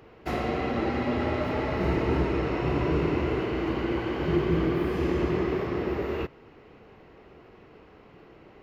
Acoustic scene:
subway station